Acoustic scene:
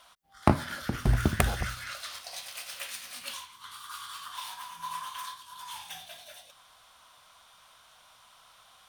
restroom